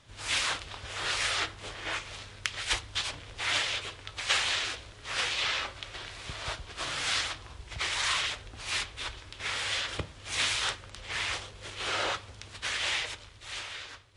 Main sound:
footsteps